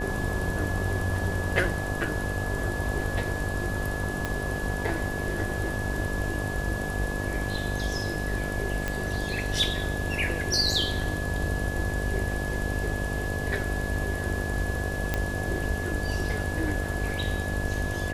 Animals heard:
Gray Catbird